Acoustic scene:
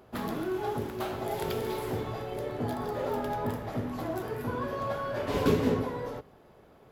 cafe